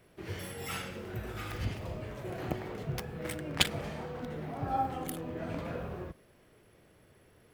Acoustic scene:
crowded indoor